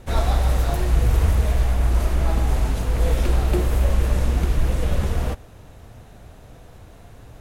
Recorded this bit at the bus station on London Heathrow airport Terminal 3.